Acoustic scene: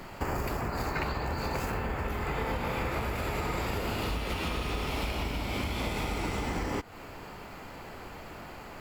street